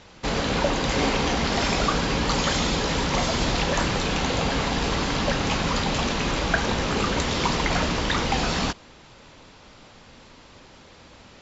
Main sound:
pump